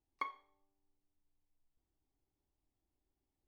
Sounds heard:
bowed string instrument, musical instrument, music